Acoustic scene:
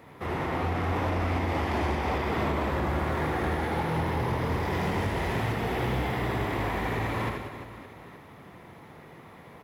street